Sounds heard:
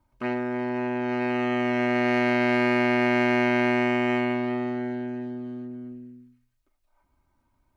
wind instrument and woodwind instrument, musical instrument, music